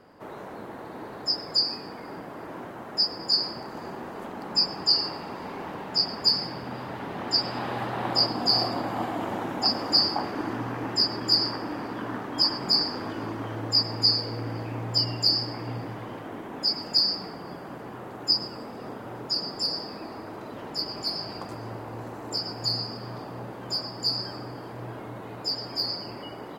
bird in the Hague at dawn 3
Bird singing in a city park of the Hague at dawn. Recorded with a zoom H4n using a Sony ECM-678/9X Shotgun Microphone.
Dawn 09-03-2015
birds, city, dawn, field-recording, hague, netherlands